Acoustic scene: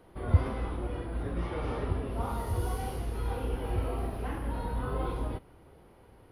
cafe